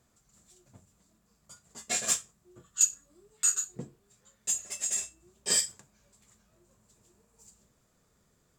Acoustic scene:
kitchen